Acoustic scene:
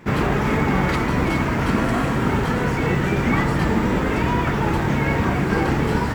street